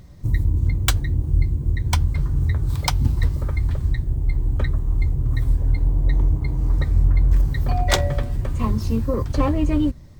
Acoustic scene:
car